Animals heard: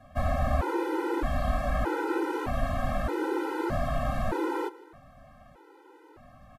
Red-eyed Vireo